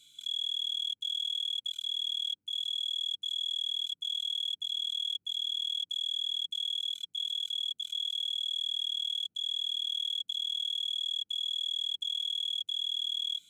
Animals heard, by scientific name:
Oecanthus pellucens